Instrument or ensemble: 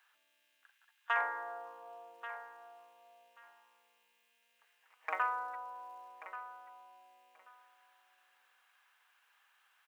electric guitar